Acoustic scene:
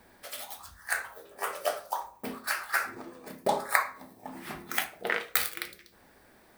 restroom